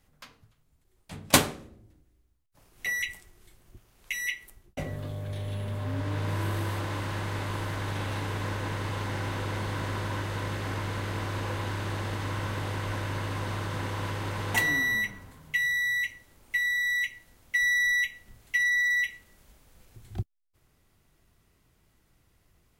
KitchenEquipment Microwave Stereo 16bit
messing with the microwave